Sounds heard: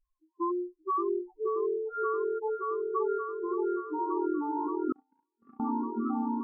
wind instrument and woodwind instrument, musical instrument, music